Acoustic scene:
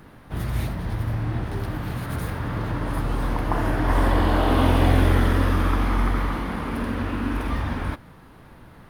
residential area